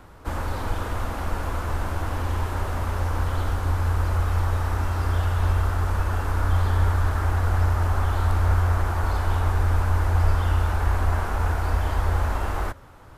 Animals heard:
Red-breasted Nuthatch, Red-eyed Vireo